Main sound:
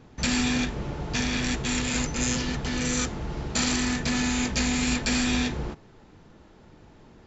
slide rail